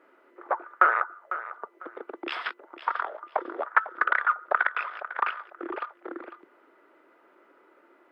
sounds with my mouth like an alien after the edition with Logic